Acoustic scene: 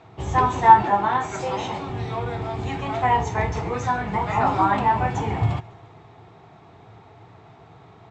subway